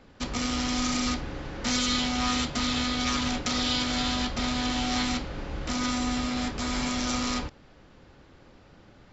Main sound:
slide rail